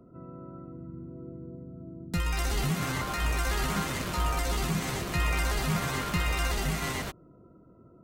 cr8zy synth arpz
arp, arpeggios, electro, electronic, loop, psychedelic, synth, synthesizer